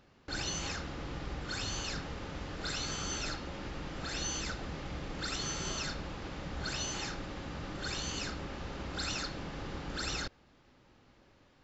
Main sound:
slide rail